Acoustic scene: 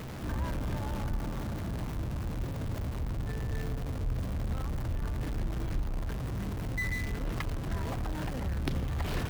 car